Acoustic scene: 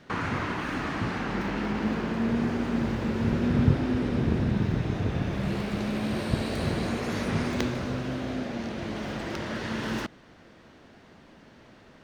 street